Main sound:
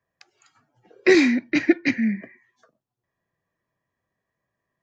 throat clearing